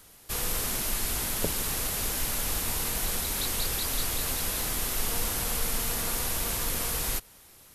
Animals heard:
Hawaii Amakihi